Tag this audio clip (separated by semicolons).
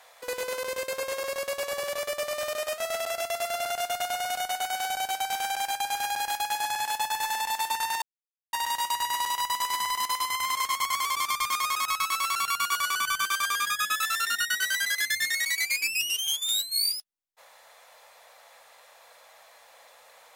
Audacity; Rise; Sawtooth